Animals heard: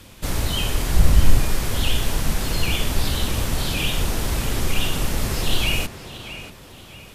Red-eyed Vireo